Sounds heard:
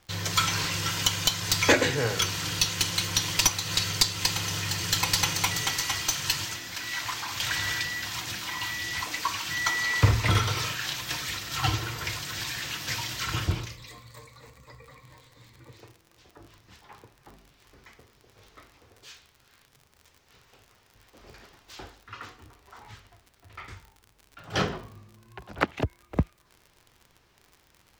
cutlery dishes, footsteps, microwave, running water